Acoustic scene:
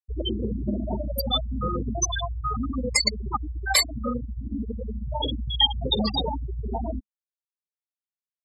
restaurant